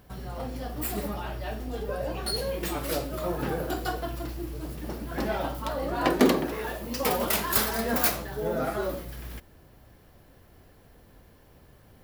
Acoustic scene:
crowded indoor